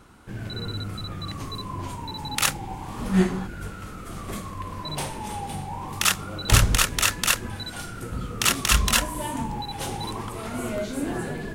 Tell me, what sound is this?
Camera clicks in Israeli Court
Photographers taking photos inside a court in Israel. Sirens from distance. Some Hebrew words
camera-clicks, siren, Israel, Hebrew, journalist, court